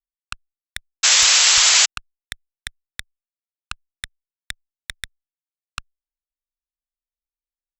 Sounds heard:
keyboard typing